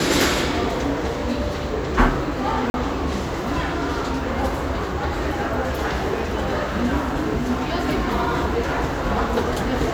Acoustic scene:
crowded indoor